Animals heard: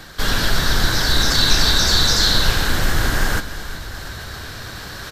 Ovenbird, Red-eyed Vireo